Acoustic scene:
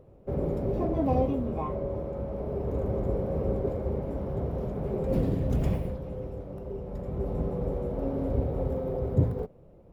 bus